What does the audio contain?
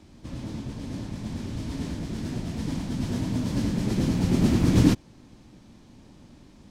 Steam-Train Molli passes through without whistle
This is passing through recording of steamtrain Molli (Germany)...
recorded on zoom H2 with buildin microphones
cut ´n fades Audacity
Steam, Train, Molli